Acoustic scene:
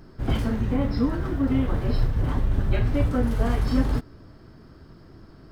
bus